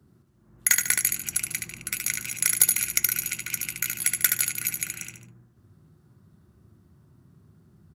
Muffled bell being rung